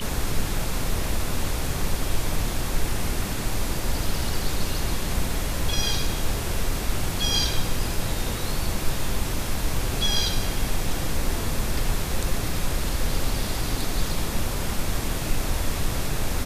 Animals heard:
Blue Jay, Chestnut-sided Warbler, Eastern Wood pewee